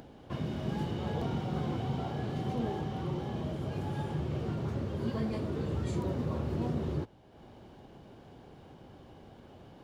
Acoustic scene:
subway